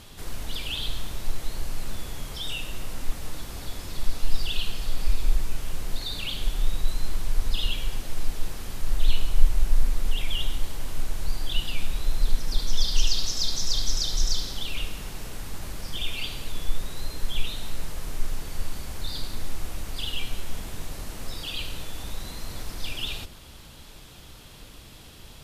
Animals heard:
Black-throated Green Warbler, Eastern Wood pewee, Ovenbird, Red-eyed Vireo